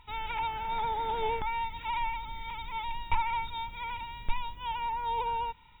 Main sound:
mosquito